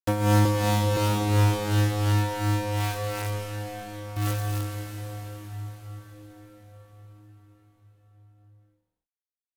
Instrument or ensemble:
fm piano